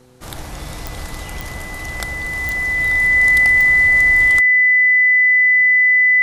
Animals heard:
Gray Catbird